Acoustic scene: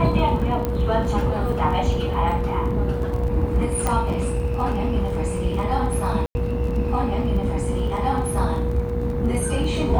subway